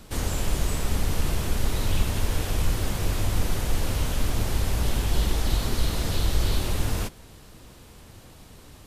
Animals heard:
Blackburnian Warbler, Ovenbird